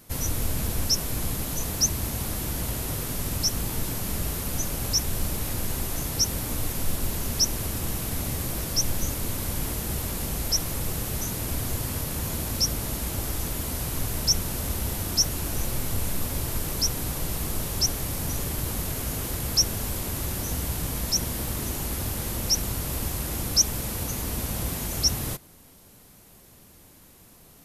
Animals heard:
White-crowned Sparrow